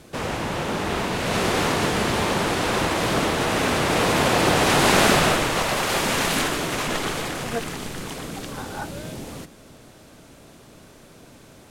playa:ixtapa:beach:inTheBeach #3
beach, soundscape, water